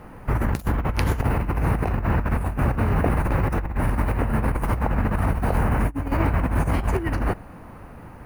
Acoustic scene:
residential area